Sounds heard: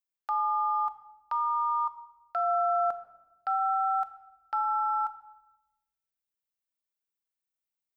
telephone, alarm